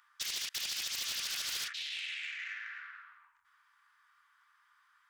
IDM Click 2
Glitch Clicks..... No?
glitch, 999-bpm, melody, cinema, soundscape, idm